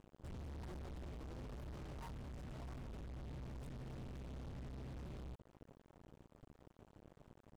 Recorded in Bangkok, Chiang Mai, KaPhangan, Thathon, Mae Salong ... with a microphone on minidisc
thailand, street, machines, temples